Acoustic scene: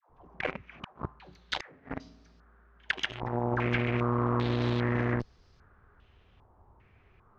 kitchen